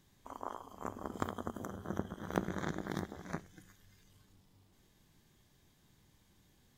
beer can open
A can of beer opened and poured into a glass.